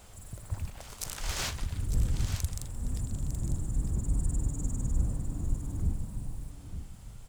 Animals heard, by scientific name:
Psophus stridulus